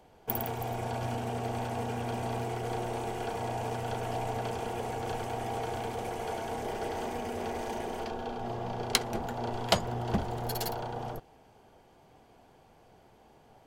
A key cutting machine, its pretty abrasive
Recorded with a me66 to sounddevices 722
abrasive, industrial